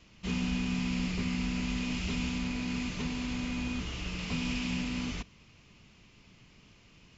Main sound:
slide rail